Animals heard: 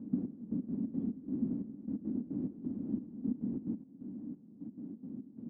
Blackburnian Warbler